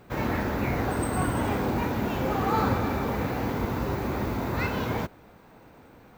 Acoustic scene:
park